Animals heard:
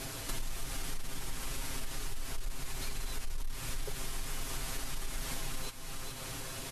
Warbling White-eye